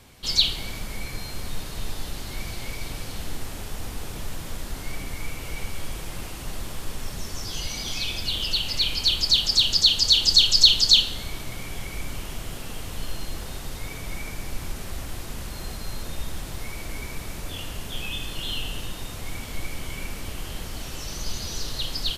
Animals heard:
Black-capped Chickadee, Chestnut-sided Warbler, Ovenbird, Scarlet Tanager, Tufted Titmouse